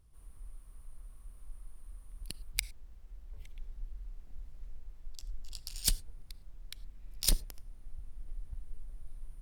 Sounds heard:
fire